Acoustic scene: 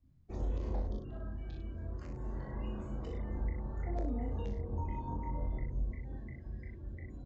car